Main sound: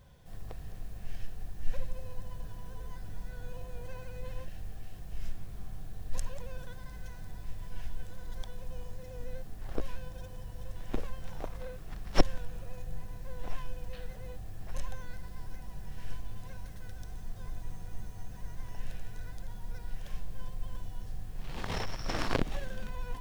mosquito